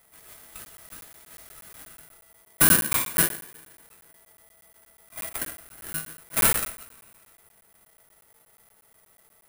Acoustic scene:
kitchen